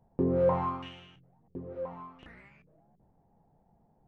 Good day. This short sound make by Synth1. Hope - you enjoy/helpful
effects, fx, gameaudio, gamesound, sfx, sound-design, sounddesign